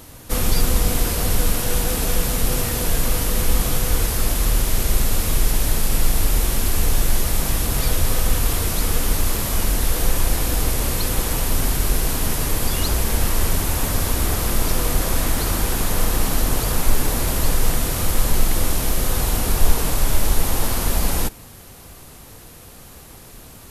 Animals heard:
Hawaii Amakihi